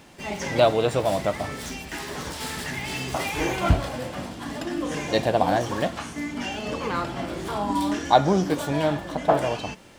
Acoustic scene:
restaurant